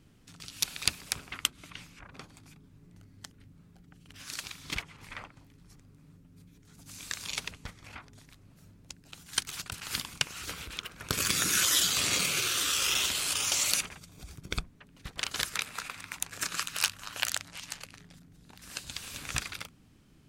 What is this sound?
Efeito sonoro gravado nos estudios de audio da Universidade Anhembi Morumbi para a disciplina de "Captação e edição de Audio" do curso de Radio TV e Internet pelos estudantes: Arthur Eloi, Heverton Oliveira, Joao Lucas Souza, Julia Lelli, Matheus Santanielli, Vytoria Reis e William Brandini.
Trabalho orientado pelo professor Felipe Merker Castellani.